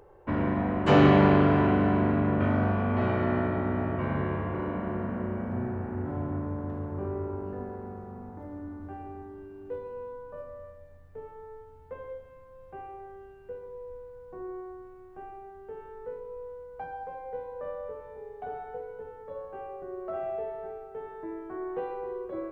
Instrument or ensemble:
solo piano